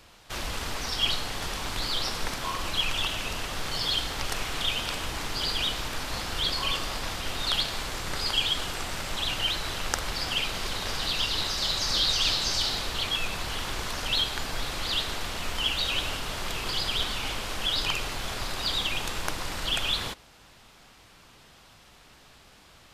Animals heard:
Blackburnian Warbler, Common Raven, Ovenbird, Red-eyed Vireo